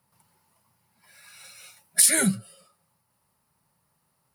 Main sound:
sneeze